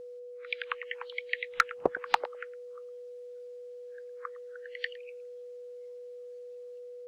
Bats in East Finchley
bats, Nature, location-recording